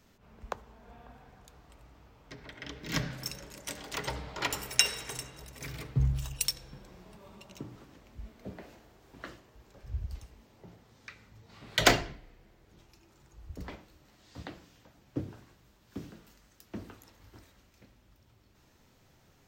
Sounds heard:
door open close, footsteps, keychain